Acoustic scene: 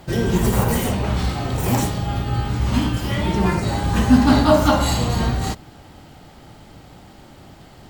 restaurant